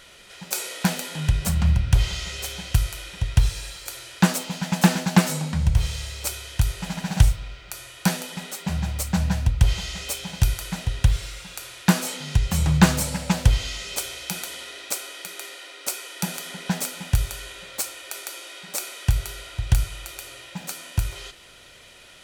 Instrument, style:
drum kit, jazz